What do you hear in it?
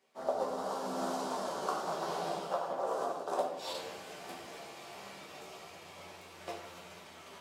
Russian military car UAZ patriot arrives and stops. Skidding on the gravel road, idling, door closing.
jeep, stop, vehicle